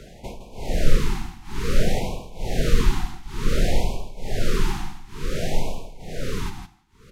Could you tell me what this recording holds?
Jouburiki Beach,Ternate, Indonesia
Waves crash on the black-sand and jungle-encrusted volcanic cliffs of Jouburiki beach, Pulau Ternate, Spice Islands, Indonesia
tropical, water, black, meditate, breaking-waves, shore, Maluku, beach, Asia, coast, seaside, Ternate, wave, Spice, roar, Pulau, ocean, field-recording, surf, Indonesia, sand, sea, peaceful, waves, island, volcanic, splash, seashore, secluded